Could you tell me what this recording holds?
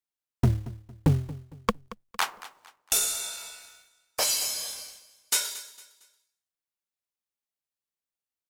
909 drum kit emulation